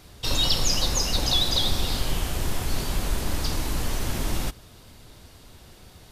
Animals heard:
Hermit Thrush, Indigo Bunting